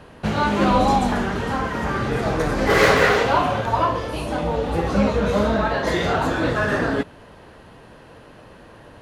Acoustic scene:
cafe